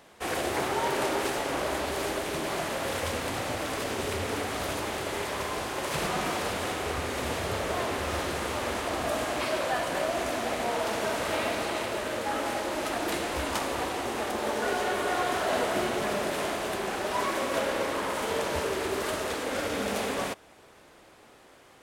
Swimming pool , indoor, close
Strasbourg old municipal baths in the main swimming pool.
Close
1 boom schoeps Mk 41
2 and 3 Stereo Schoeps ortf